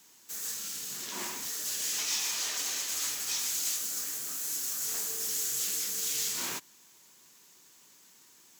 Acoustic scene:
restroom